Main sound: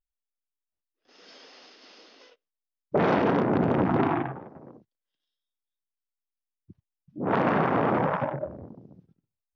sigh